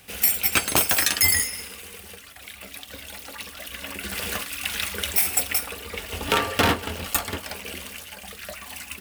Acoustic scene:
kitchen